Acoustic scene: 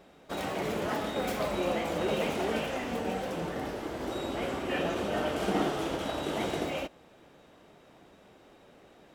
subway station